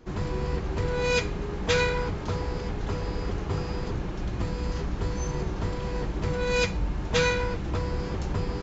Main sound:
slide rail